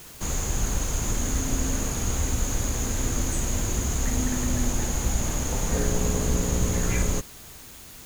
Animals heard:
Long-tailed Manakin, Tennessee Warbler